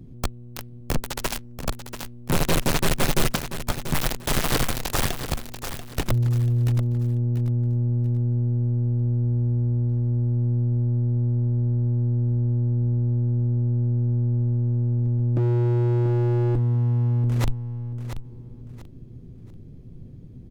Micro Jammers Drums from 1993 by Cap Toys Inc. Removed speaker and routed into Line-In of Zoom ZH1.